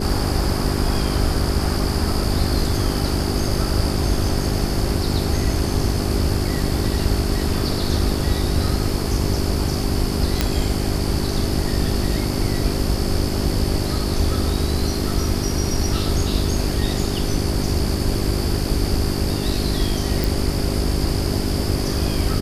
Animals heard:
American Goldfinch, Blue Jay, Eastern Wood-Pewee, Song Sparrow